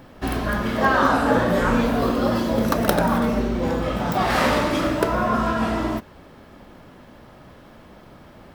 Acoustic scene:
cafe